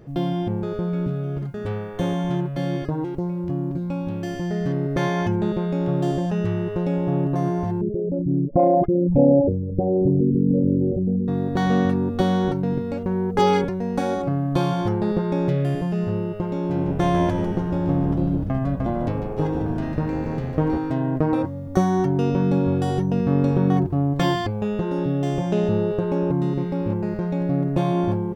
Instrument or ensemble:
acoustic guitar